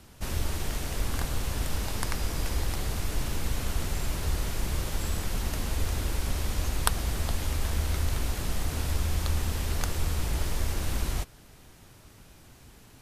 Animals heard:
Yellow-rumped Warbler